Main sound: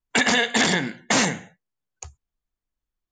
throat clearing